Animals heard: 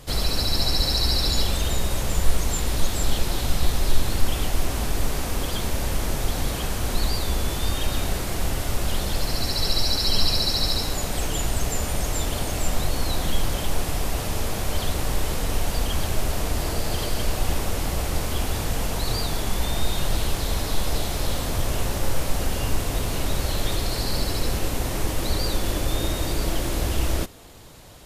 Blackburnian Warbler, Eastern Wood pewee, Ovenbird, Pine Warbler, Red-eyed Vireo